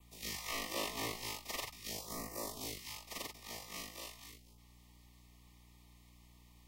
julie doreau son2
for this one I decided to use white noise, longer or shorter, modified with tremolo and a slower tempo and accelerated speed. Eevery sound was melted at the beginning and end, one noise has been reversed.